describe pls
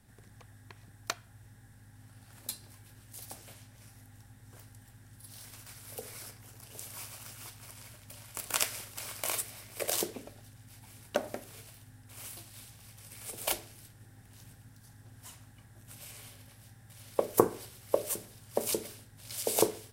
1019-chopping kale
Destemming and chopping kale on a wood cutting board.
cooking, chopping, vegtables, cutting-board